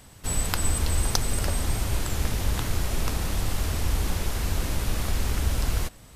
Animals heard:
Golden-crowned Kinglet